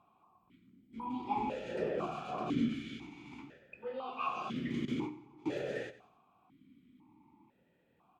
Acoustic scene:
elevator